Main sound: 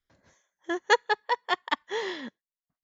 laughter